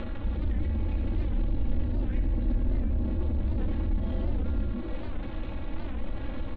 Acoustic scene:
bus